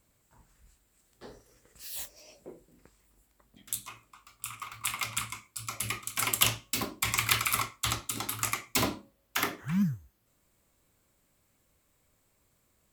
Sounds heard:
keyboard typing